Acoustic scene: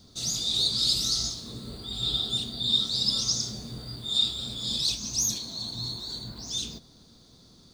park